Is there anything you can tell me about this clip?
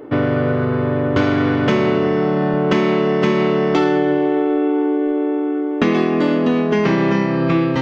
Was in a pile of older stuff about to be deleted! Can be applied to various styles.
NO MIXING APPLIED.